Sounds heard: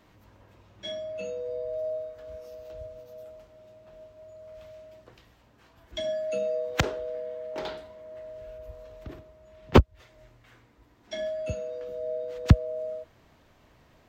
bell ringing, footsteps